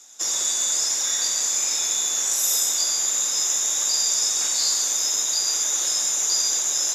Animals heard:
Solitary Black Cacique